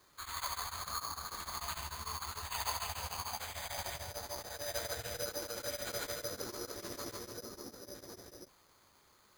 A wide atmophere overwelming in disier